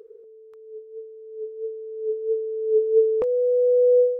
PALANDJIAN Camille 2014 2015 resonance1
THE DIFFERENT CREATION STEPS
- Creation of a sinusoidal sound of 3s with a frequency of 440Hz (La)
- Creation of an other sinusoidal sound of 1s at the end of the first one, with a frequency of 493,9Hz (Si)
- Fade-out effect to gradually decrease the sound volume between 3,80 and 4,00s
- Modification of the envelope at the end of the sound
- Wahwah effect with the following parameters :
LFO Frequency - 1,5Hz
Start-up phase - 0 deg
Depth - 30%
Resonance - 4.0
Wha frequency lag - 30%
- Modification of the sound's envelope to obtain a crescendo effect
resonance, science-fiction, sonar, suspens, wahwah